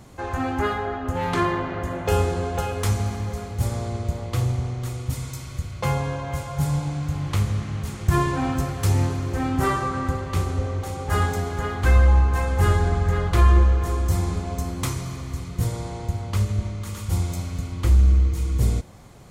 jazz music loop
an 80 BPM Jazz loop made with the Kontakt default library.
jazz, music, loops, game